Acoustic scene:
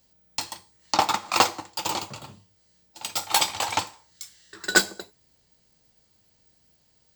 kitchen